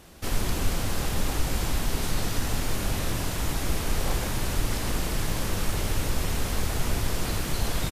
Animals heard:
Winter Wren